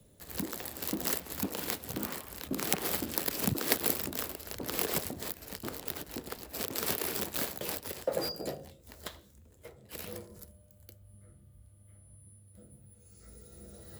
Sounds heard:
footsteps